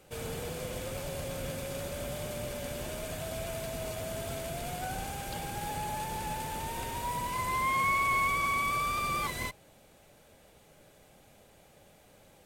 A kettle whistling on a stove.
boiling, kettle